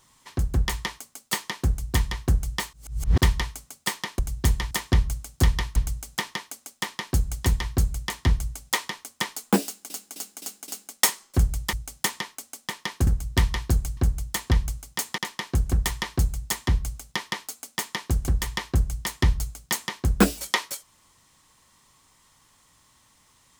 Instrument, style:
drum kit, afrobeat